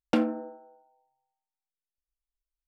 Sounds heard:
snare drum, drum, percussion, musical instrument, music